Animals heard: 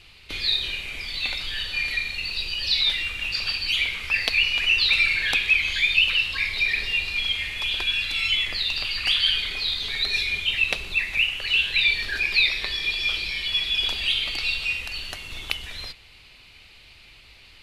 Hawaii Amakihi, Iiwi, Red-billed Leiothrix